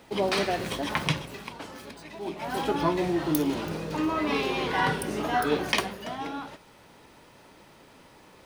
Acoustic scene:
restaurant